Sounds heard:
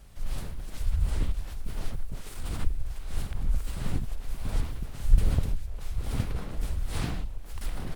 walk and footsteps